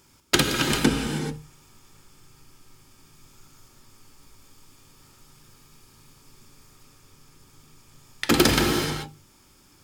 Sound of a cassette deck, playing an audio cassette.
Recorded with the Fostex FR2-LE and the Rode NTG-3.